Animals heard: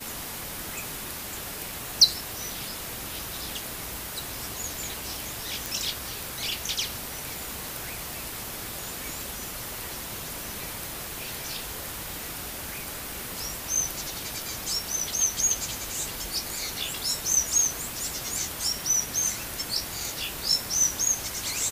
African Gray Flycatcher, White-browed Sparrow-Weaver